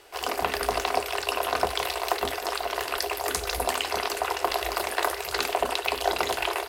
Water Drip - 3
splash, tap, wet, dripping, liquid, rain, raining, water, drip